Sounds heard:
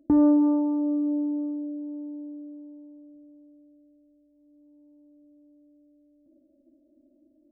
bass guitar, guitar, plucked string instrument, musical instrument, music